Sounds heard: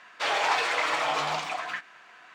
toilet flushing